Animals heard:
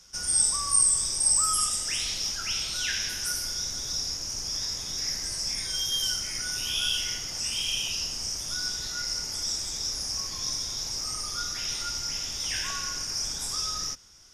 Black-spotted Bare-eye, Gray Antbird, Screaming Piha, White-throated Toucan